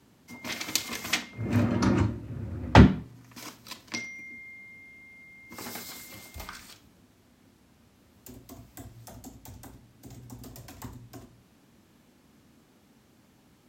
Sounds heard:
keyboard typing, phone ringing, wardrobe drawer open close